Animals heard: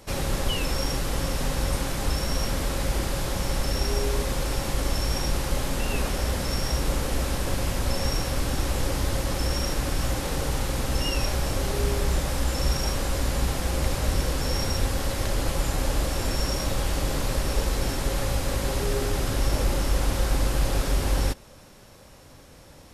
unidentified bird